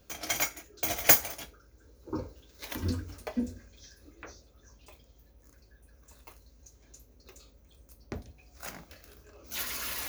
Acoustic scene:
kitchen